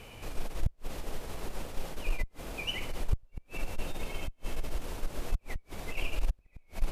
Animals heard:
American Robin, Wood Thrush